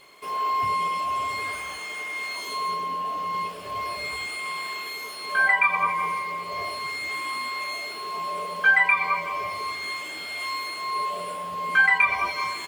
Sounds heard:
phone ringing, vacuum cleaner